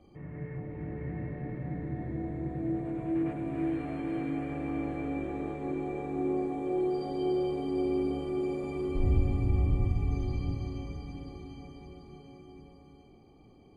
A short atmospheric piece I did for a friend's slow-motion video. However, he didn't use it, so I thought I'd let you. Made with Camel Audio's free Alchemy Player VST.